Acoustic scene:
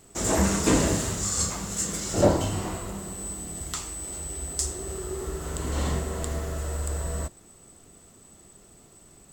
elevator